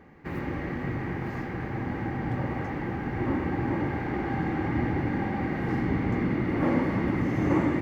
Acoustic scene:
subway